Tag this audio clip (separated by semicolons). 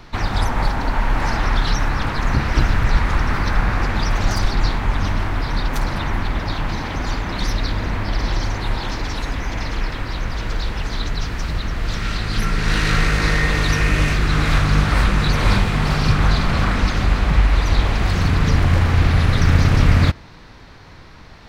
ambience; street; binaural; birds; city; street-noise; ambient; field-recording; traffic